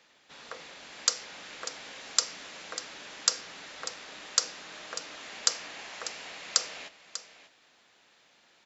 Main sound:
valve